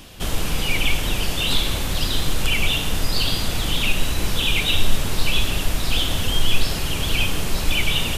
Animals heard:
Eastern Wood pewee, Red-eyed Vireo